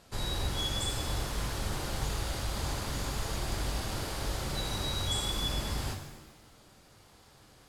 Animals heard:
Black-capped Chickadee, unidentified bird